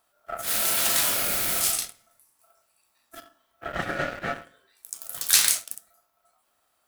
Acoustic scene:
restroom